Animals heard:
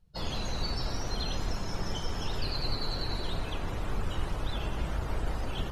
Red-eyed Vireo, Winter Wren